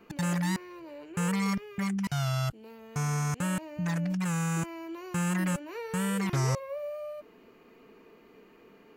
Various exclamations and electronic speech patterns, improvised using wavetable synthesis and envelope modifcations, with random pitch shifts and vowel/consonant/exclamatory sounds coming through the droid speak.